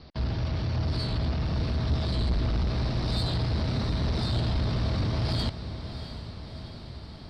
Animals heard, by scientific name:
Neotibicen pruinosus